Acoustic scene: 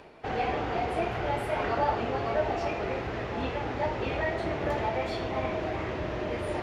subway